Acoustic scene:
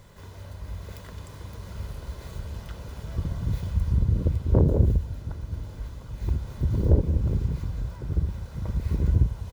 residential area